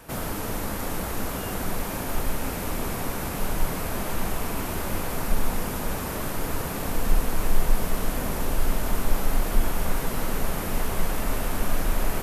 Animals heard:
Hermit Thrush